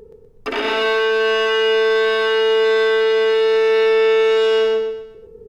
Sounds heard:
bowed string instrument, musical instrument, music